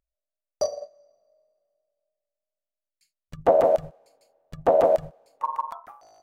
This is just what i think elavator music is. I have only heard elavator music in films, so if you have any advice, please leave it in the comments or send me a message.